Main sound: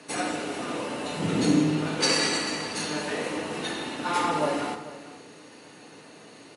speech